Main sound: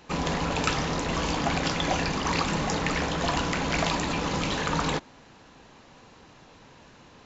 pump